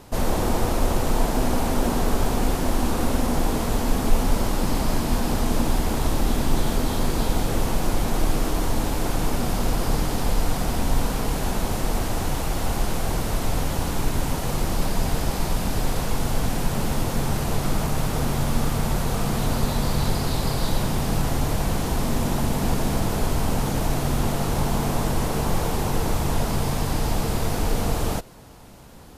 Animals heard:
Dark-eyed Junco, Ovenbird